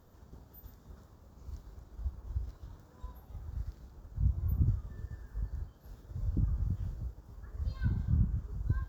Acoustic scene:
park